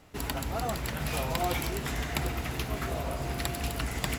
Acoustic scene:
crowded indoor